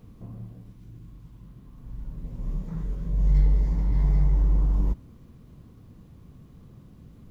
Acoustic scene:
elevator